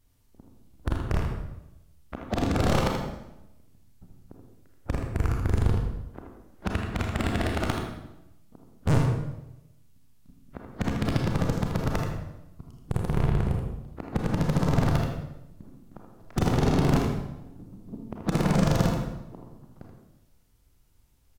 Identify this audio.
touching a paper cutter
ambient, contact-mic, perception